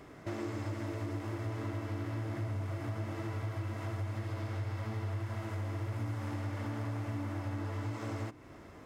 Mirage on Mars
After being stranded on Mars for days without water, you gaze through the spaceships window and see what appears to be blue liquid flowing in the distance. Should you make the journey?